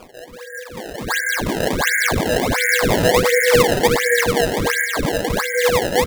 Scary audio
scary noises for anyone making scary things.
Excellent for haunted houses
drama, spooky, bogey, background-sound, right, phantom, horror, free, horrer, suspense, no, devil, anxious, scary, terrifying, noise, dramatic, terror, death, ghost, weird, open, creepy, demon, Gothic, thrill, nightmare, copy, haunted